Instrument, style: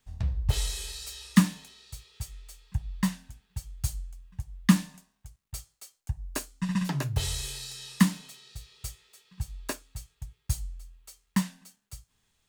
drum kit, blues